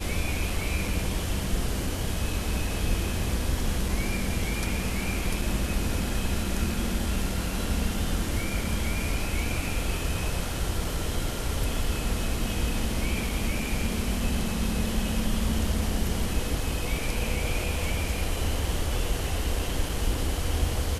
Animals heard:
Tufted Titmouse